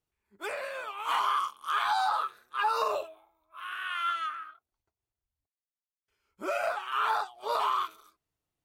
Just a good all around mortally wounded scream for your mortally wounded screaming needs.